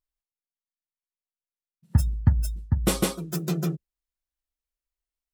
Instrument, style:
drum kit, funk